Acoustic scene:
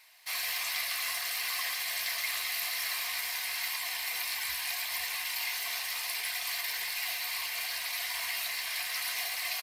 restroom